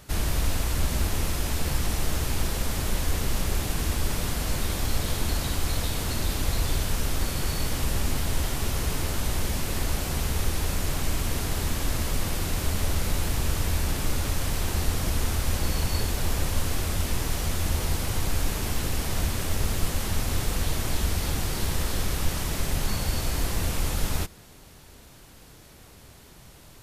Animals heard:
Black-throated Green Warbler, Ovenbird